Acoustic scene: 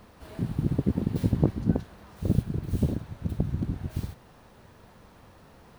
residential area